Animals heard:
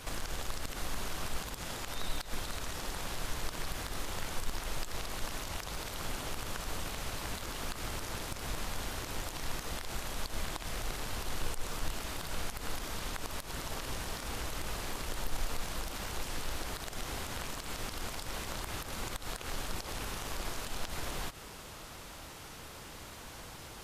Unknown